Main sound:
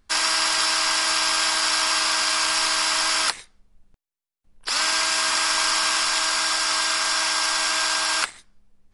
power drill